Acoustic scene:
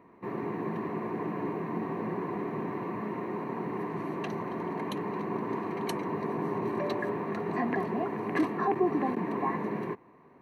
car